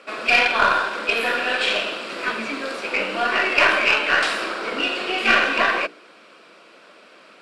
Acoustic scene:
subway station